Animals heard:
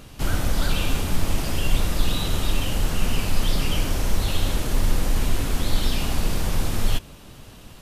American Crow, Red-eyed Vireo